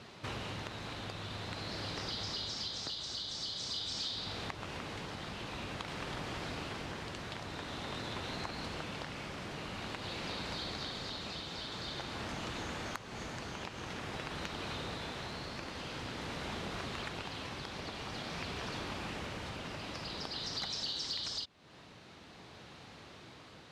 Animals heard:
Black-and-white Warbler, Black-throated Blue Warbler, Ovenbird